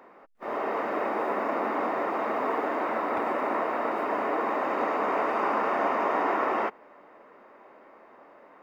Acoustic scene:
street